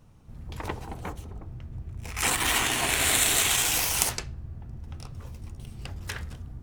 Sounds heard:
tearing